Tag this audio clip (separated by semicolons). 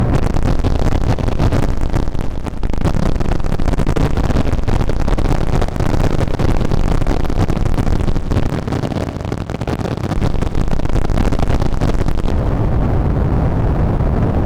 soundscape; space; Mothership; atmosphere; atmos; ambience; ship; sci-fi; aliens